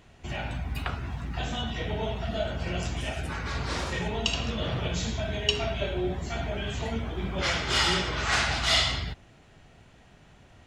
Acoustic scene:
restaurant